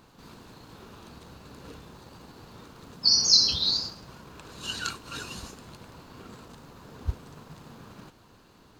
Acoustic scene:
park